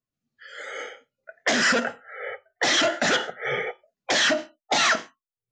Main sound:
cough